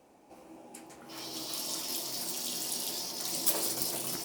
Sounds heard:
running water